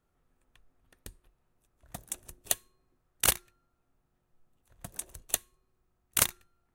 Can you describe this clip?
pentax k1000 loading film and shutter click at various speeds
pentax k1000 load film and shutter clicks. the first one with 1 second of exposure. the second one with 1/8s. the third and fourth - 1/125s. the last 2 clicks with 1/1000s.
camera, k-1000, loading-film, pentax, photo, photography, release, shutter, slr